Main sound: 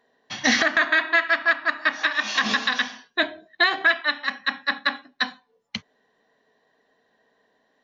laughter